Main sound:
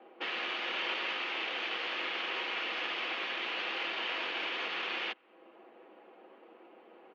fan